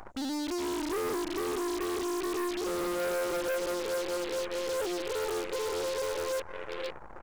vocal harmony
exploring using my voice as an ambient pad sound.
harmony, vocal, pad, ambient